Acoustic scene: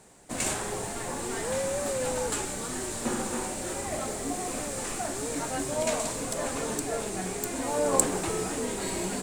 restaurant